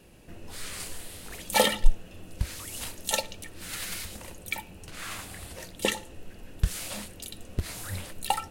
Water in drain
Watering going in drain
field-recording, shower, water